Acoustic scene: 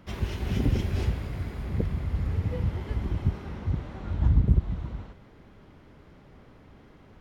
residential area